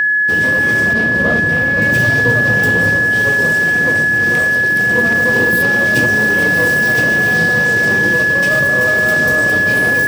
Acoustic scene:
crowded indoor